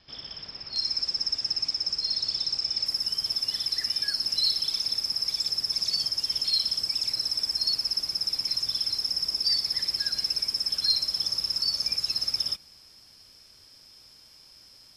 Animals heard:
Thrush Nightingale